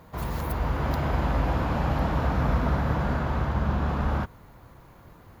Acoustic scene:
street